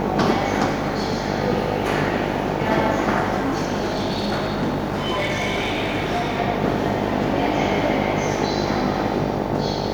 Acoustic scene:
subway station